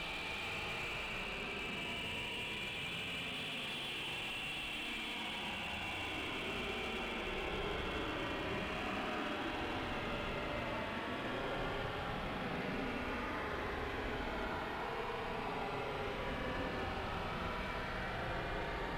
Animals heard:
Black-throated Blue Warbler, Blue Jay, Red-eyed Vireo